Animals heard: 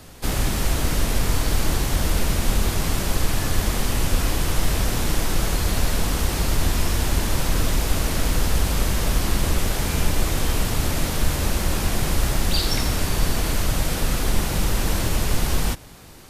Acadian Flycatcher